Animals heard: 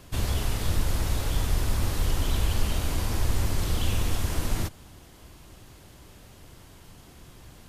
Red-eyed Vireo